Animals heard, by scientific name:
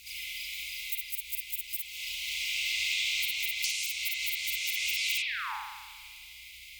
Sepiana sepium